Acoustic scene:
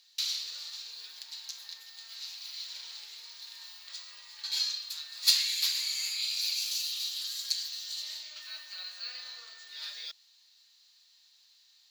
cafe